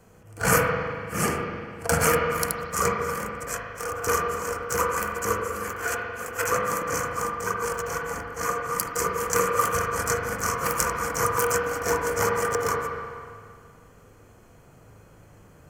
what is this
Sawing a piece of wood with a hand saw.